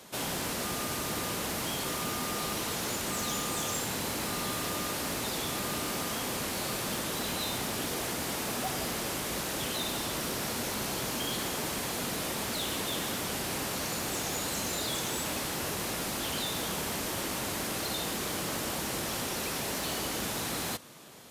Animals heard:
Blackburnian Warbler, Eastern Wood pewee, Red-eyed Vireo